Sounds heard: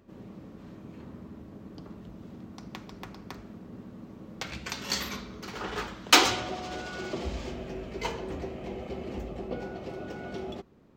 coffee machine